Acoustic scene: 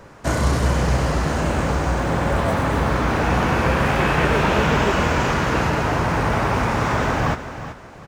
street